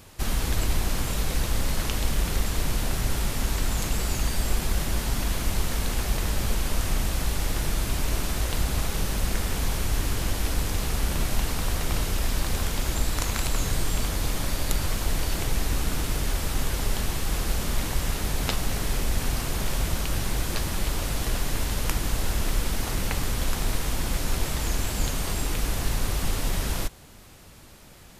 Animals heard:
Black-and-white Warbler, Black-throated Green Warbler, Winter Wren